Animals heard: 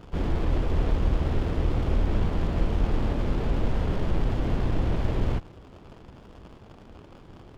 Brown Creeper